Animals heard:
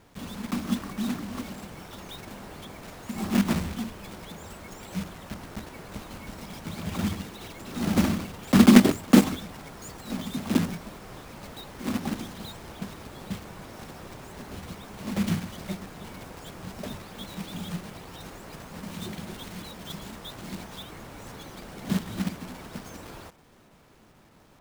Red-billed Firefinch, Red-cheeked Cordonbleu